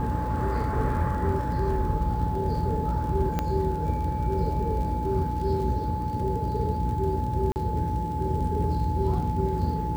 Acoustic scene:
residential area